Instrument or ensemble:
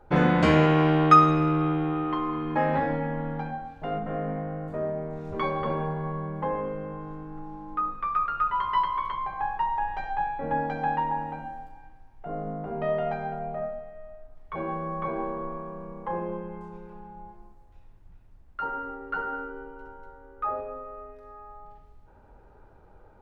solo piano